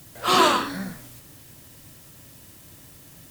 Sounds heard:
gasp, breathing, respiratory sounds